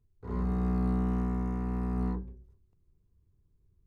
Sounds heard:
bowed string instrument, musical instrument, music